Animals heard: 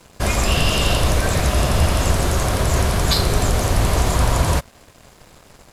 Red-winged Blackbird